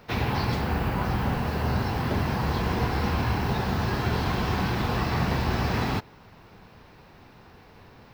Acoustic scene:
residential area